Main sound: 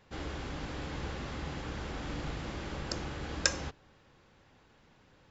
valve